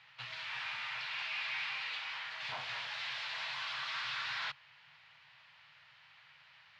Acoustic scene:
restroom